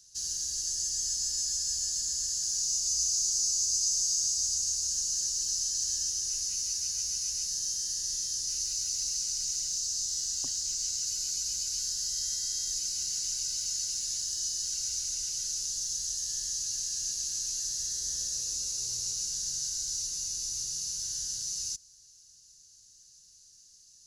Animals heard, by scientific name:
Chremistica ochracea